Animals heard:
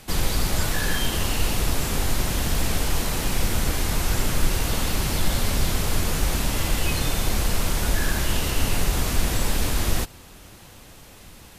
Common Yellowthroat, Hermit Thrush, Red-winged Blackbird